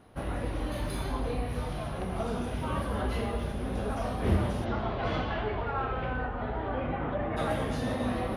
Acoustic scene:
cafe